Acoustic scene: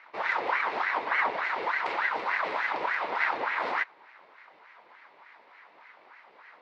crowded indoor